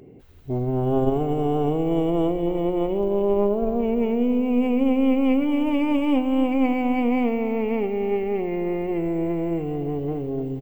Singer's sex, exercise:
male, scales